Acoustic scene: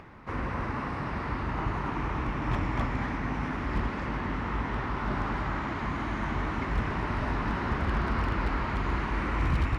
street